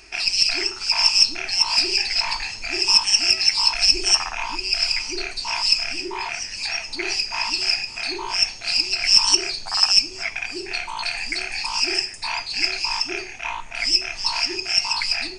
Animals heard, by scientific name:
Boana raniceps, Dendropsophus minutus, Leptodactylus labyrinthicus, Phyllomedusa sauvagii, Pithecopus azureus, Scinax fuscovarius